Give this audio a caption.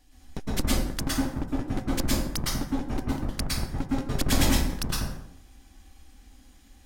Mangled drum loop from a circuit bent kid's keyboard. This one is severely glitched in random places and doesn't loop quite right.